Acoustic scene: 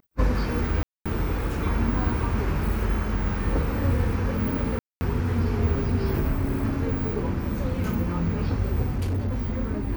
bus